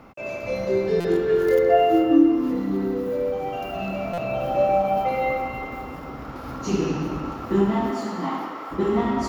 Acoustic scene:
subway station